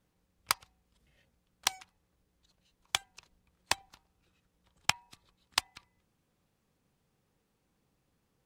Buttons from the faceplate of an old Tektronix waveform / oscilloscope. Sennheiser ME66 to M Audio Delta
button, dial